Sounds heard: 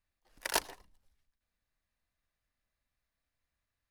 wood